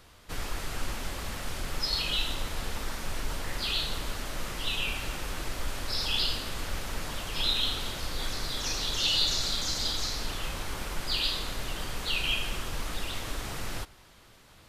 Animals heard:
Ovenbird, Red-eyed Vireo